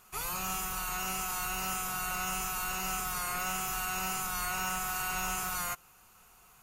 change counter2
Recording of automatic change counter recorded direct with clip on condenser mic. From top without coins.
change, machine